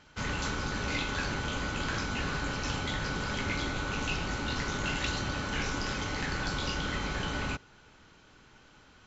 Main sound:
pump